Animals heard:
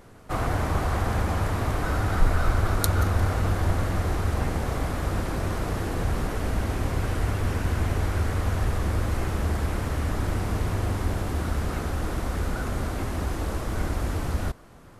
American Crow